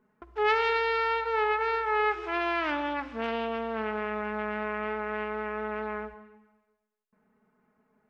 A jazz lick played on a slide trumpet. Recorded using a dynamic microphone. Added reverb and delayed right channel from left to add "stereo effect"
slide-trumpet, soprano-trombone, jazz